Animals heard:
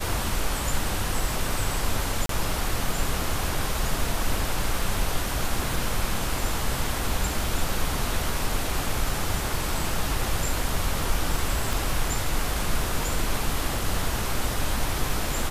Golden-crowned Kinglet